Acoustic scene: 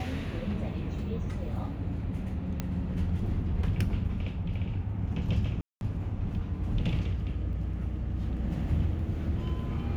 bus